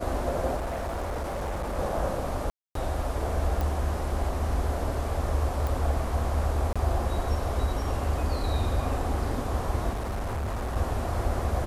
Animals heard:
Red-winged Blackbird, Song Sparrow